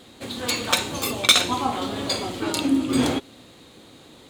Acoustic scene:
restaurant